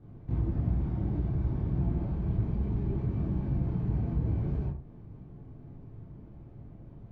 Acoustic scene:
park